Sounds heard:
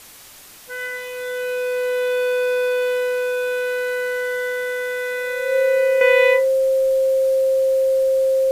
wind instrument and woodwind instrument, musical instrument, music